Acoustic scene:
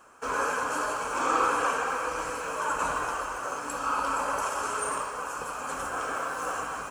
subway station